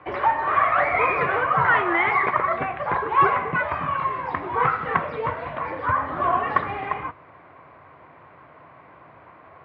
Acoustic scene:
park